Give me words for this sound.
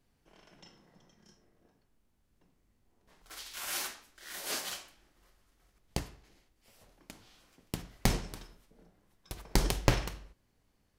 Punching Bag Sound Effects
Punching a punching bag.
Recorded with Zoom H2. Edited with Audacity.
boxing, punch, punching-bag, knuckles, hitting, knuckle, zoom, punch-bag, punching, h2, meet-a-fist, fist, zoom-h2, bag, strike, striking, hit